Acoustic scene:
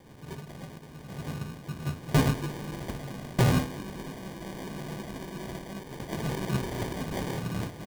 kitchen